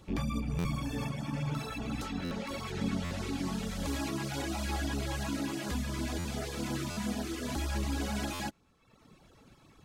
Dance Electro INTRO 04
Made with FL Studio Sytrus VST and more
club, house, rave, trance